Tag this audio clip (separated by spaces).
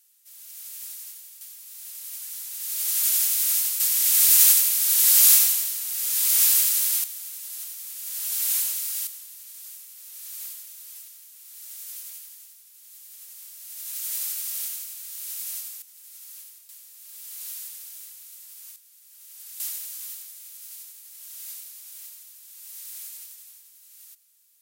reaktor ambient